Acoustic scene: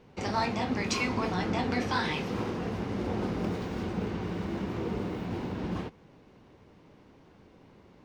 subway